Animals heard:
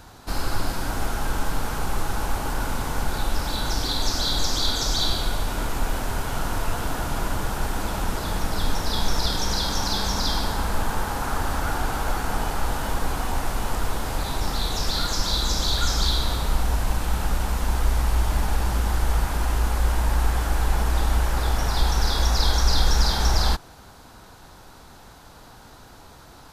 Ovenbird, Pine Warbler